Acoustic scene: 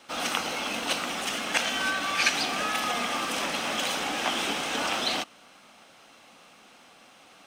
park